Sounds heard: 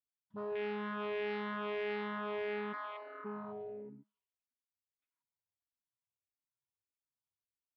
wind instrument and woodwind instrument, musical instrument, music